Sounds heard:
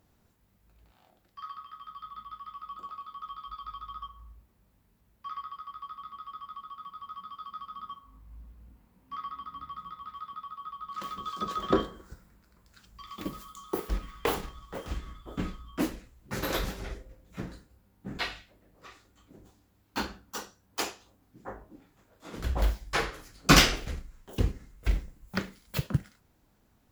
door open close, footsteps, light switch, phone ringing